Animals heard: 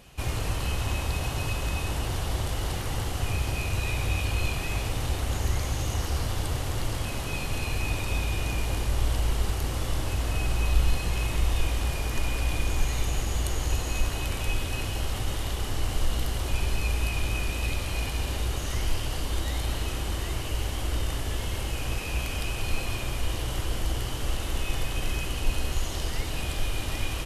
Tufted Titmouse